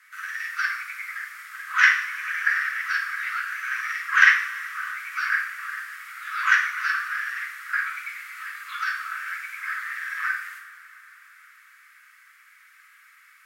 Grenouilles Ruaudin nuit 2013 3
Une colonie de grenouilles à une heure du matin, sur une mare à côté du Mans.
On entend quelques bruits de circulation dans le fond, mais les grenouilles étaient très proches.
Frogs recorded near Le Mans, France. Though we can still hear things in the background, the frogs were very close to the microphone.
swamp, France, frogs, field-recording, nature